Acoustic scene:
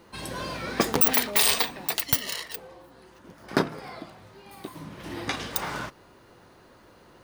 restaurant